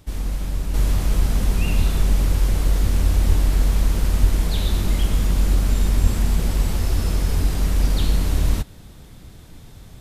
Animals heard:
Black-throated Green Warbler, Blue-headed Vireo, Golden-crowned Kinglet, Winter Wren